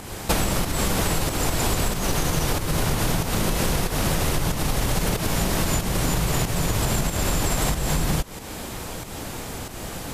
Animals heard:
Golden-crowned Kinglet